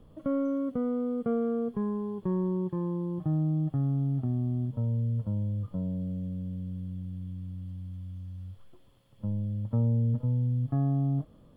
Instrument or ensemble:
electric guitar